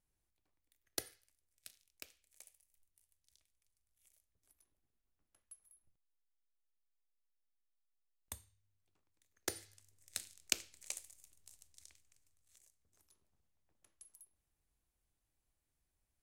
Crunching glass shards 2
Crushing and crunching glass by foot, well... Shoe.
Tiny glass particles colliding when stepped on, crunching them. Then lifting shoe, a tiny shard falls off and bounces.
Recorded with:
Zoom H4n op 120° XY Stereo setup
Octava MK-012 ORTF Stereo setup
The recordings are in this order.